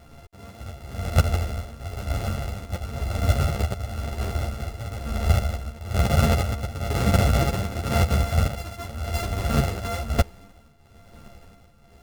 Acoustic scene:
car